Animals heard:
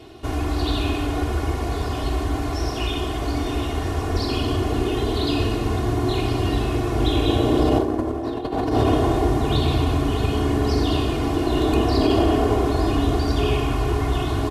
Red-eyed Vireo